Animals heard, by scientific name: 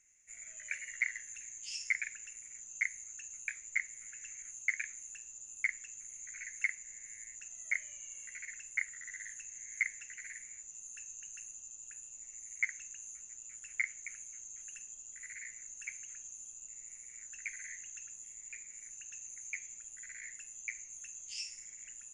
Dendropsophus minutus, Leptodactylus podicipinus, Physalaemus albonotatus, Pithecopus azureus